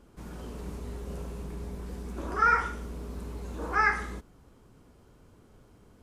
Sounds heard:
cat, domestic animals and pets, animal